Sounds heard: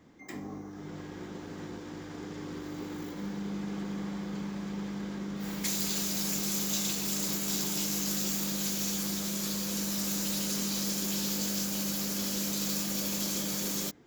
microwave, running water